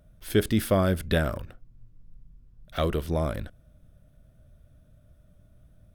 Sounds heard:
male speech and man speaking, speech, human voice